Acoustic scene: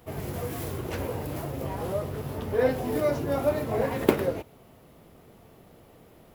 crowded indoor